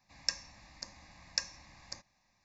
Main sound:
valve